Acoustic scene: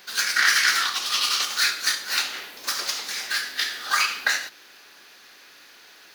restroom